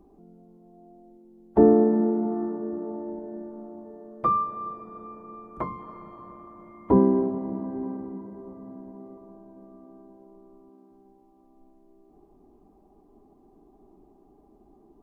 Sad piano music for a variety of projects.
Made with FL studio 21.
--------------------------------------WARNING-----------------------------------------
You are allowed to: Share/edit/remix/use/integrate this song in any project as long as the appropriate credits are given or if the project remains private. Failing to comply will result in your project, any type, being taken down.